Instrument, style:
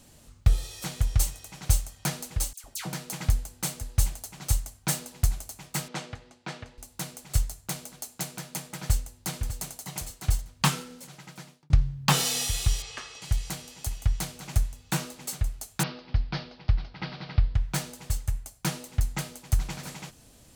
drum kit, dance